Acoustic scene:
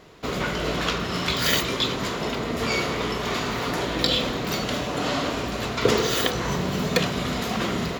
restaurant